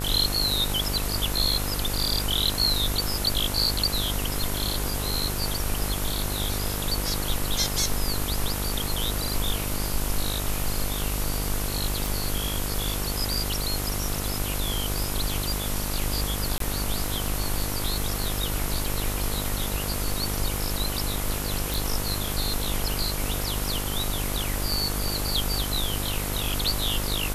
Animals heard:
Eurasian Skylark, Hawaii Amakihi